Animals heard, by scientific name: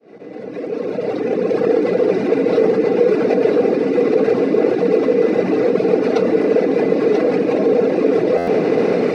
Isophya modestior